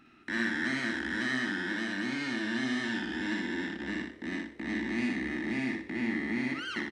sounds produced rubbing with my finger over a polished surface, may remind of a variety of things
door, screeching, grunt, groan